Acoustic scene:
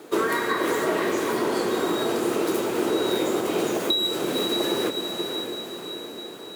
subway station